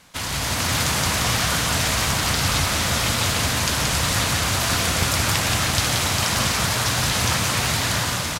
Stereo recording from multiple spots of about 8-9 tracks of rain, recorded with a Rode NT1 at various points in around my house near windows and out my garage (probably not the best idea using a condenser mic to do this but it was after I stopped recording a song due to the rain). There's too many synths and not enough ambiances and SFX here so I figured I'd contribute.
concrete, heavy-rain, oregon-rain, outdoors, rain, stereo